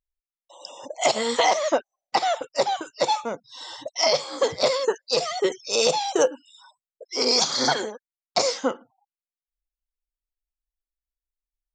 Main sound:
cough